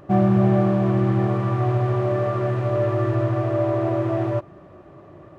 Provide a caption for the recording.
RIVER VALLEY
lush, meditative, soothing, airy, loop